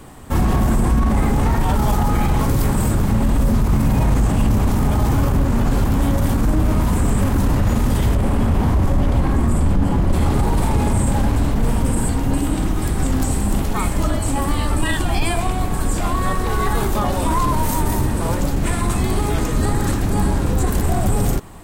0132 Street Miglore
Crowded street. Music in the street, people walking and talking. Traffic. Some wind noise.
20120121
korean, street, field-recording, seoul, voice, korea